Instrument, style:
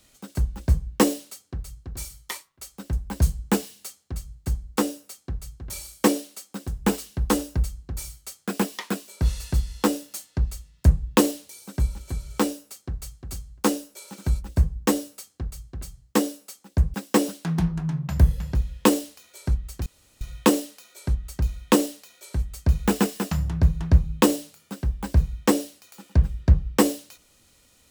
drum kit, rock